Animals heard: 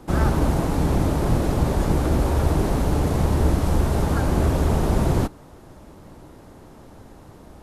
Canada Goose